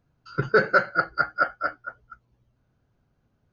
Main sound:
laughter